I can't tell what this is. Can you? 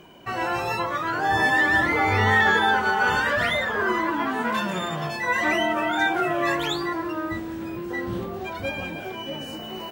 Orchestra Pit Perspective Intrument Tinkering 02
These are a collection of sounds I took from a recent opera recording. For obvious reasons I could not upload any of the actual performance but I have here some recordings of tuning and audience from the microphones placed in the pit.
With placements limited and under instruction not to have any visible, I had to place these fairly discreetly without suspending the mic's. I used two omni DPA 4090 as a spaced pair around 3 foot above the conductor, and an AKG 414 on a cardioid pickup to the rear.
instruments, locationsound, orchestra, theatre